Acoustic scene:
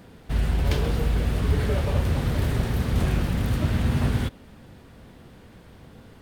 bus